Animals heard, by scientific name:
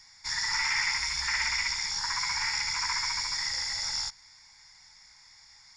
Boana albopunctata